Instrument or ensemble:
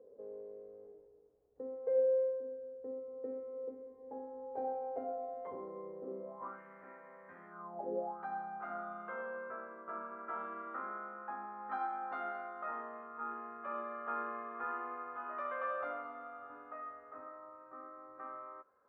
solo piano